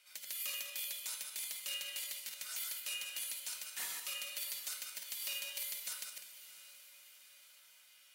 A percussion topper for EDM genres, works for Dubstep, Future Bass, Trap, etc.
Made in Reaper.